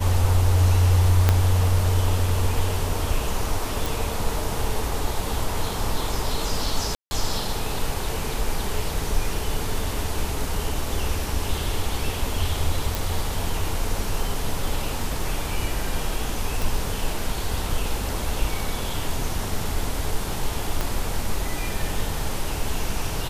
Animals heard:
Ovenbird, Scarlet Tanager, Wood Thrush